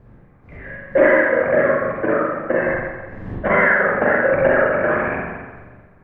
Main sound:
cough